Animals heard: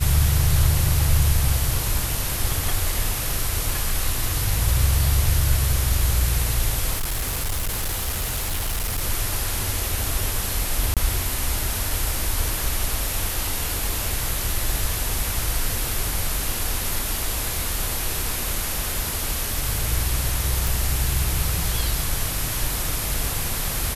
Hawaii Amakihi